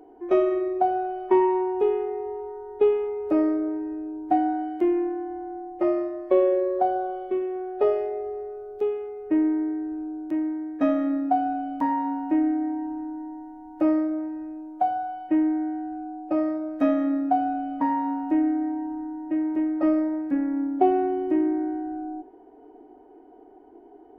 sad rpg-town background
Composed as an melancholic background music theme for a rpg town.
rpg, music, thoughtful, fantasy, dreamy, video-game, melancholic, background-music, town, game